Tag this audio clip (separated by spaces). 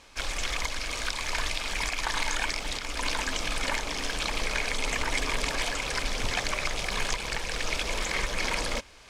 ambiance ambience ambient background barking distant dog field-recording nature soundscape stream water